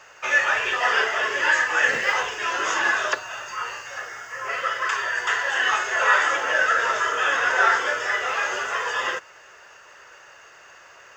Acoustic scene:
crowded indoor